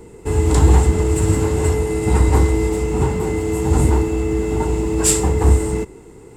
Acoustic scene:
subway